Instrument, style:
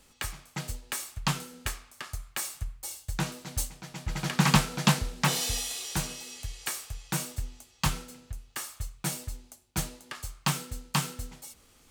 drum kit, reggae